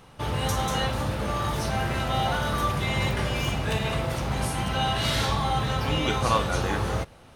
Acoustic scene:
restaurant